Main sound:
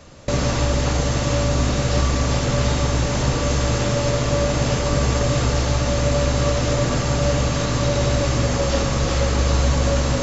fan